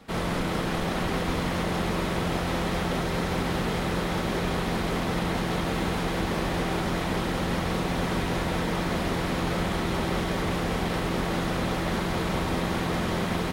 This is the refridgeration unit of the semi at the grocery store, you guessed it, recorded with my Samson USB mic and my laptop.
automotive, engine, field-recording